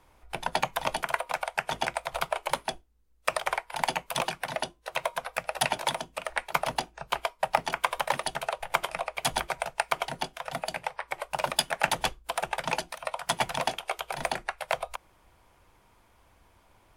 Typing sounds: PC-1600 XT keyboard
Typing test of a PC-1600 keyboard. Switches are (probably) Mitsumi KCM. I have done my best to eliminate the sound of the stabilizer wires but the space bar is difficult and I haven't been able to silence it.
keyboard, keystroke, mechanical, type, typing, vintage